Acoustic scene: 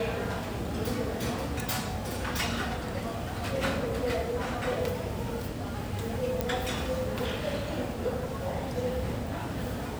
cafe